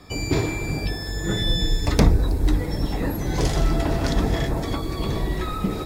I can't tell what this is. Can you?
AVELINE Elodie 2013 2014 son1.Ascenseur
//////// Recording with using of Audacity (Time: 06,906sec)
Effect : normalize (-0,5 dB)
Effect : noise reduction (48 dB) (frequency smoothing : 220 HZ)
Effect : treble (-1,2 dB)
//////// Typologie: Itération complexe (V’’)
(début en tant que Itération variée (V’’)
////// Morphologie:
- Masse : sons cannelés
- timbre harmonique : froid, strident, profond
- Grain : rugueux
- Allure : stable, pas de vibrato
- Dynamique : attaque abrupte aiguë
Profil mélodique : variation scalaire
Profil de masse / calibre : son couplé à du bruit